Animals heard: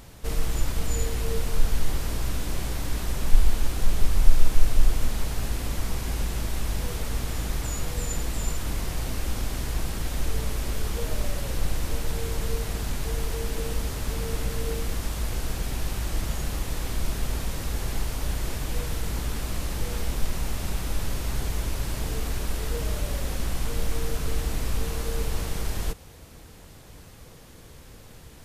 Golden-crowned Kinglet, Mourning Dove